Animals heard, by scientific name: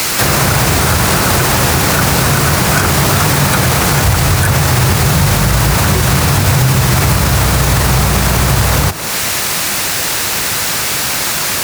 Chorthippus binotatus